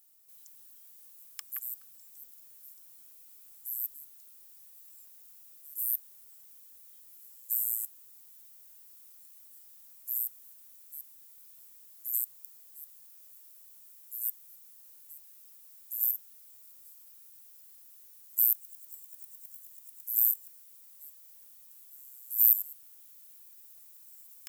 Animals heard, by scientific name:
Odontura aspericauda